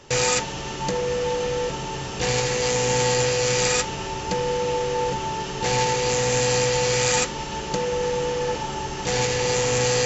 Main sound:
slide rail